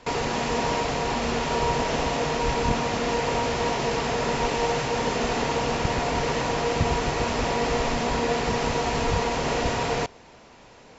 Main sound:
fan